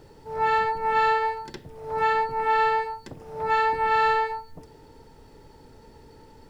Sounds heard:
organ, keyboard (musical), musical instrument, music